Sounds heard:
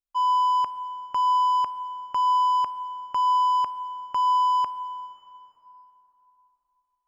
alarm